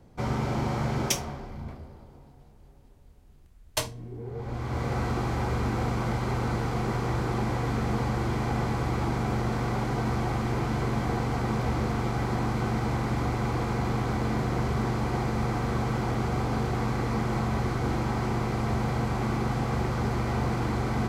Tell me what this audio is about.
wall fan small switch on off ventilaton motor
switch, off, small, wall, ventilaton, motor, fan